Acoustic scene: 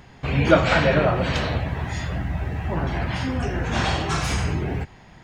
restaurant